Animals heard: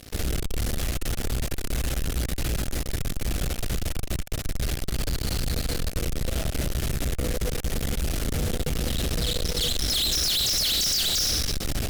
Eastern Wood pewee, Mourning Dove, Pine Warbler, Red-eyed Vireo